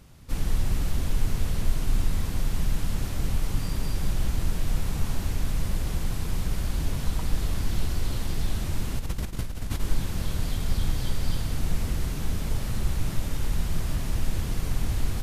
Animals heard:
Black-throated Green Warbler, Ovenbird